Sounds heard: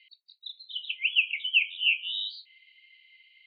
bird vocalization and bird call and bird song, bird, wild animals, animal